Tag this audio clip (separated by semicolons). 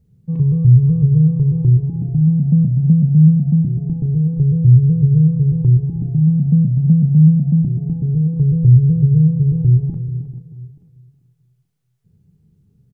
ambience; atmosphere; city; dark; electronic; music; processed; pulse; rhythmic; sci-fi; space; synth